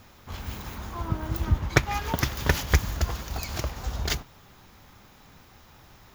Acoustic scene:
park